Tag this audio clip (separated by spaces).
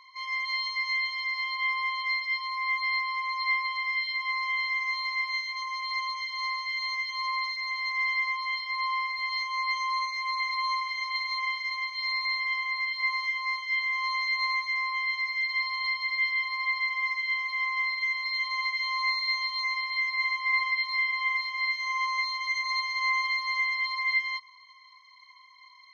overtones ambient multisample pad